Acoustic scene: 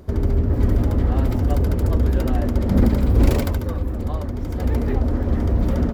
bus